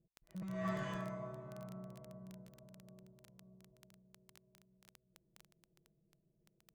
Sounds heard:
plucked string instrument, musical instrument, music